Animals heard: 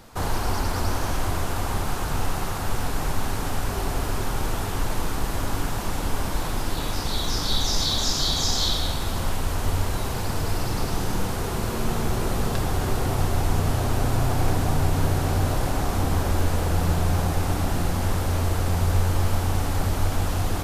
Black-throated Blue Warbler, Ovenbird